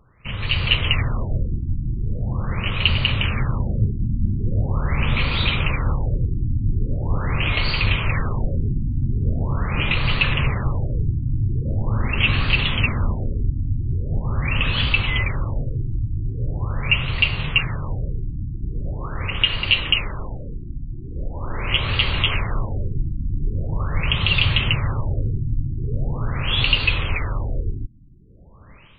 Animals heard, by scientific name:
Sphaenorhynchus surdus